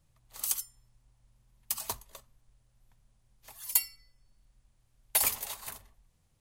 big kitchen knife
the sound of a knife. a kitchen knife. a big one.
slash, killer, knife, kitchen